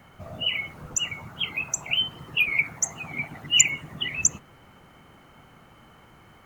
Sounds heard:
bird, wild animals, animal